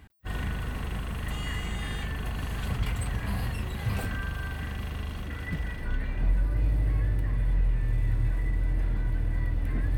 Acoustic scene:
bus